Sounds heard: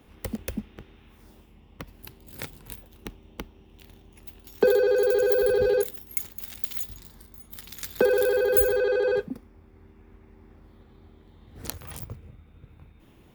keyboard typing, keychain, phone ringing